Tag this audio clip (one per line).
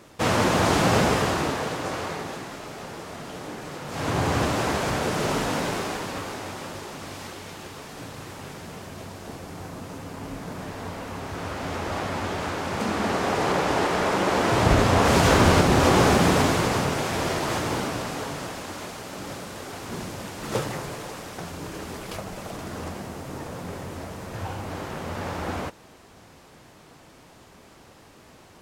ocean
waves
cave
tide
caverna
sea
beach
playa
cueva
field-recording
olas